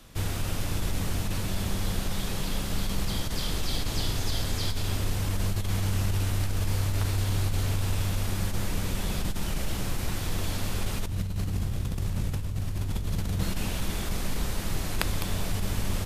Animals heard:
Ovenbird, Red-eyed Vireo